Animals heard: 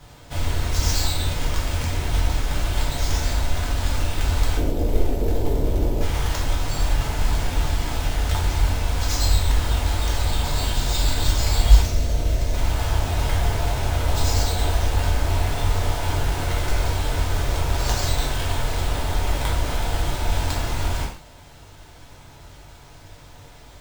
Black-capped Chickadee, Common Yellowthroat, Ovenbird